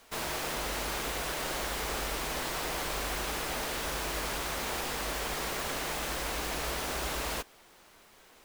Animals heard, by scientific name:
Chorthippus vagans